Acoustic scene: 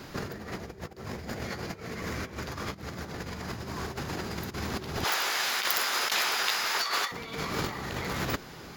subway station